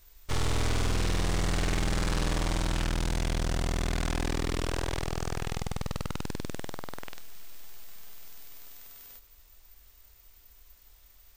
Sounds intended for a sound experiment.
derived from this sound:
Descriptions will be updated to show what processing was done to each sound, but only when the experiment is over.
To participate in the sound experiment:
a) listen to this sound and the original sound.
b) Consider which one sounds more unpleasant. Then enter a comment for this sound using the scores below.
c) You should enter a comment with one of the following scores:
1 - if the new sound is much more unpleasant than the original sound
2 - If the new sound is somewhat more unpleasant than the original sound
3 - If the sounds are equally unpleasant. If you cannot decide which sound is more unpleasant after listening to the sounds twice, then please choose this one.
4 - The original sound was more unpleasant
5 - The original sound was much more unplesant.
image-to-sound, sound-experiment, databending, experimental, unpleasant